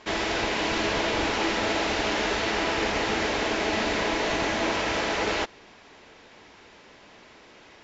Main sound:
fan